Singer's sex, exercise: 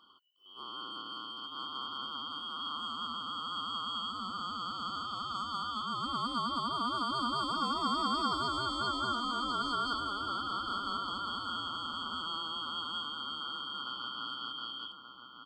male, scales